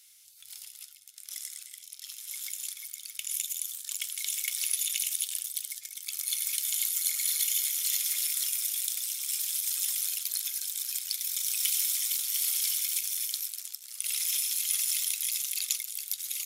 A slowly tilted small rainstick, stopping intermittently. Recorded w/ Soundbooth and a Sterling MT-66, -10db cut and low roll off.